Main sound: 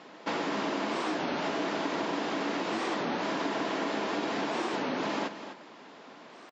fan